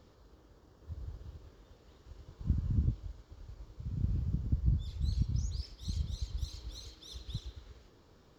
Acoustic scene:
park